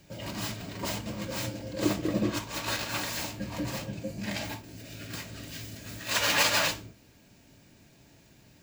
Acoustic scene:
kitchen